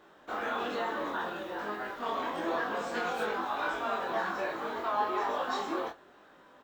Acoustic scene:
crowded indoor